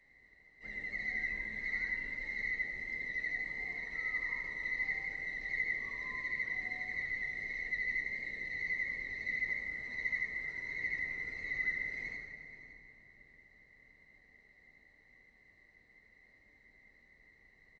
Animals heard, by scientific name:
Gryllus campestris